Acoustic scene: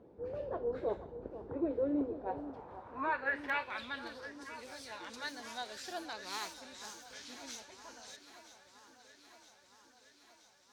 park